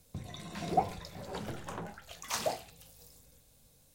My failed attempt at plunging a bath tub...
plumbing, plunger, water